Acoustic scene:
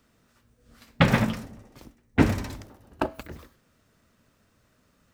kitchen